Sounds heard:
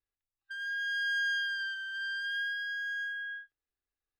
wind instrument and woodwind instrument, musical instrument, music